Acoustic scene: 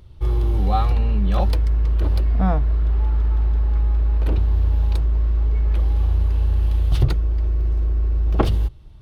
car